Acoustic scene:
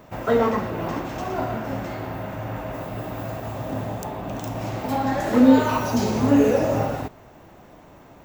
elevator